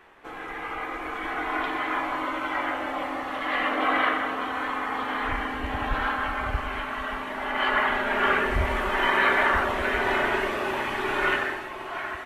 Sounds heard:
aircraft, vehicle